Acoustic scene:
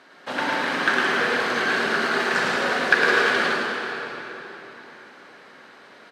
crowded indoor